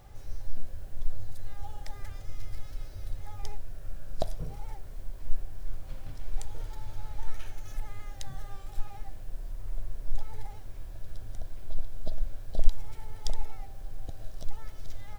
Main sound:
mosquito